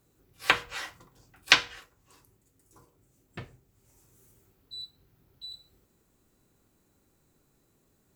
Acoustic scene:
kitchen